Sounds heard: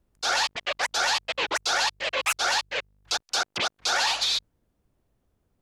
scratching (performance technique), musical instrument, music